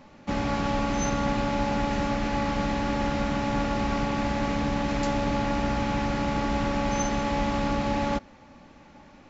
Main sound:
fan